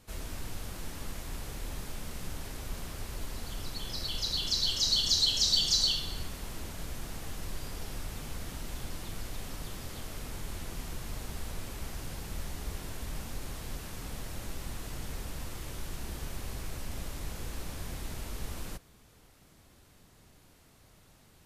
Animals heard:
Black-throated Green Warbler, Ovenbird